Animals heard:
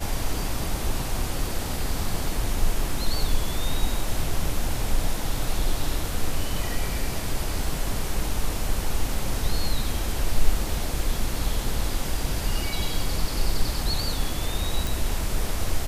Dark-eyed Junco, Eastern Wood pewee, Wood Thrush